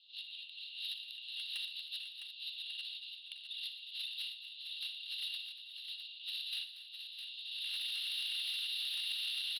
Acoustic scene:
residential area